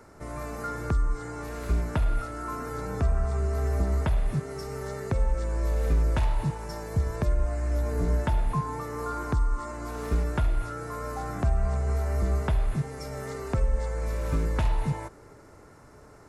CHILL OUT BELL LOOP 114BPM
I did this bell influenced instrumental loop with a chill out flavour with no specific purpose in mind. Maybe you can find it useful for your project. Enjoy!
lowkey, bells, synthwave, loop, tech, chillout